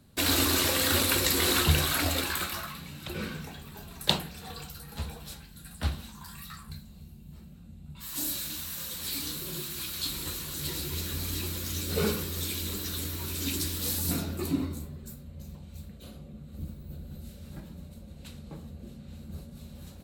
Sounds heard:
footsteps, running water, toilet flushing